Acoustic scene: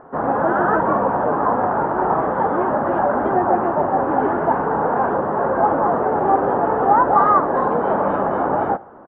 park